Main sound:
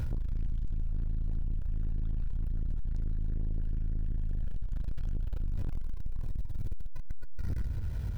mosquito